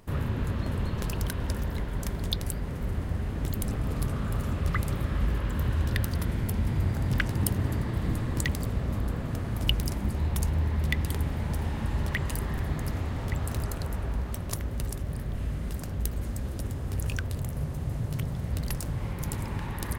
Melting snow dripping from trees - in a quiet garden-suburb environment. Cars, passing airplane and some birds in background.
trees, melting